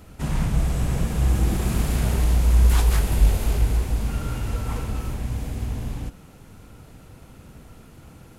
werken en traktor
construction-works, road, street-noise, traffic